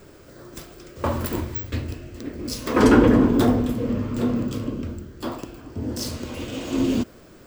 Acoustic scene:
elevator